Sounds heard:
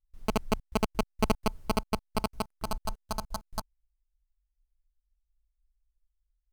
telephone, alarm